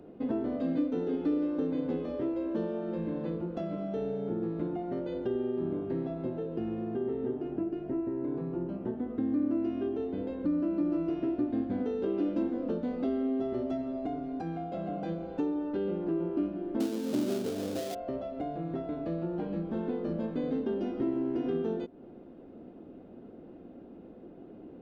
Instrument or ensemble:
solo piano